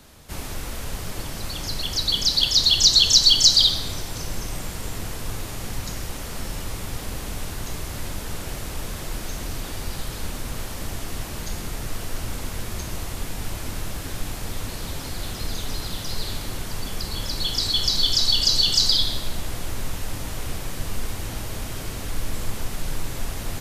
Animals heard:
Blackburnian Warbler, Ovenbird